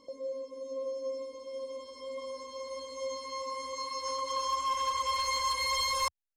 cinematic, sustained, middle, processed, granular, pvoc, soundhack, abletonlive, maxmsp
maxmsp, processed, pvoc, sustained, cinematic, soundhack, granular, middle, abletonlive